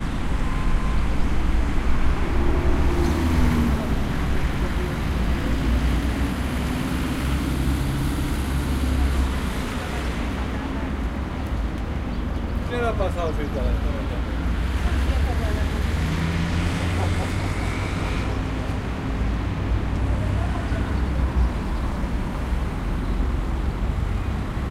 Traffic and people talking in Spanish and walking.
20120324